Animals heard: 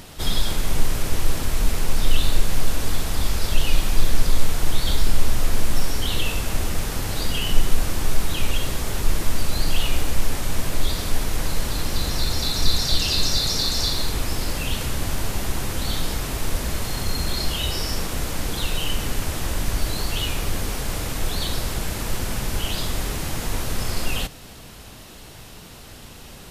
Black-throated Green Warbler, Ovenbird, Red-eyed Vireo